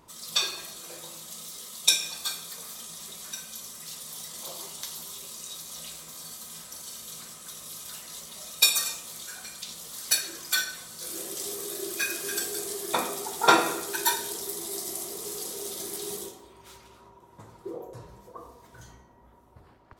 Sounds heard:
cutlery dishes, running water